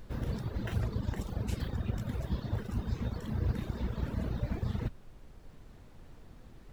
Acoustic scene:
residential area